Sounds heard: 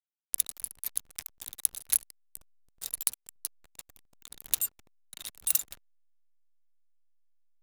keys jangling, domestic sounds and home sounds